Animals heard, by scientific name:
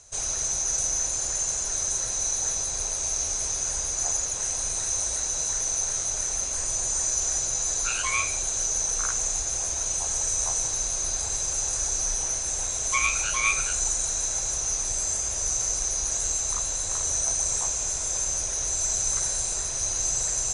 Boana albomarginata, Phyllomedusa distincta